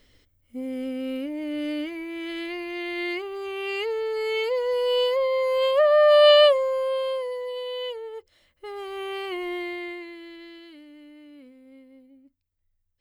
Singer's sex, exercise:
female, scales